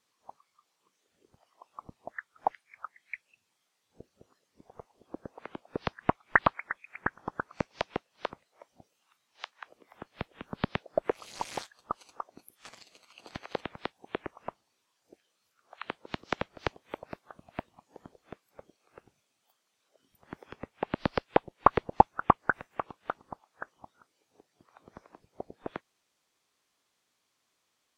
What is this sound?
Bats in Coldfall Wood
Bats recorded at 45 KHz.
Bats, Nature, location-recording